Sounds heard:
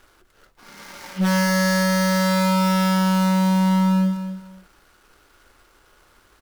wind instrument and woodwind instrument, musical instrument, music